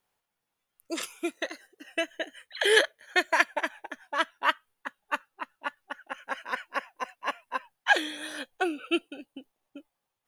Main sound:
laughter